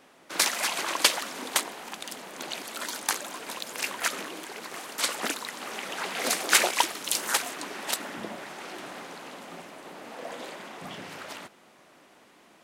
20110903 splashing.walk
walking on shallow water. Shure WL183, Fel preamp, PCM M10 recorder
beach, field-recording, sea, splashing, water, waves